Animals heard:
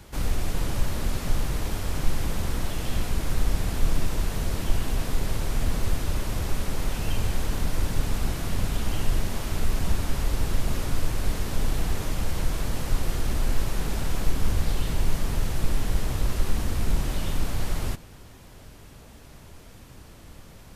Red-eyed Vireo